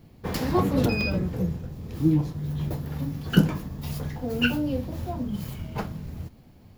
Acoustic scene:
elevator